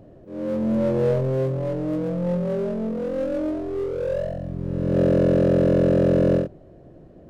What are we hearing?
Retro Random Sound 05
Futuristic engine starting up.
Thank you for the effort.
cool, computer, sample, original, retro, 8bit, school, sound, effect, tune, game, old